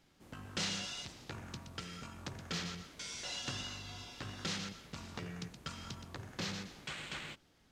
Cass 011 A CisBack Loop01
While looking through my old tapes I found some music I made on my Amiga computer around 1998/99.
This tape is now 14 or 15 years old. Some of the music on it was made even earlier. All the music in this cassette was made by me using Amiga's Med or OctaMed programs.
Recording system: not sure. Most likely Grundig CC 430-2
Medium: Sony UX chorme cassette 90 min
Playing back system: LG LX-U561
digital recording: direct input from the stereo headphone port into a Zoom H1 recorder.
Amiga, Amiga500, bass, chrome, collab-2, Loop, Sony, synth, tape